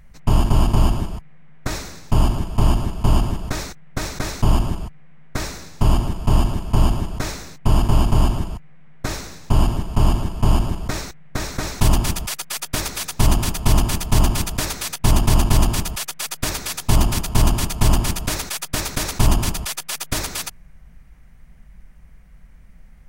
Old drumsoudns, 16 bars, in 130-bpm, retro tapesound.
Simple spice for a breakbeat, techno or electro project.